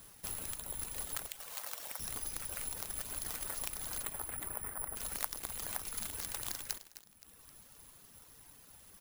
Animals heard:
Black-throated Green Warbler